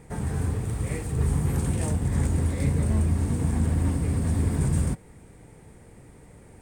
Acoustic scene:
bus